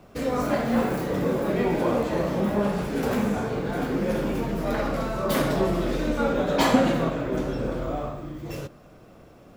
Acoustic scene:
crowded indoor